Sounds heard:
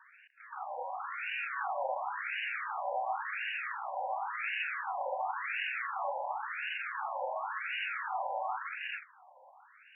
guitar, plucked string instrument, musical instrument, music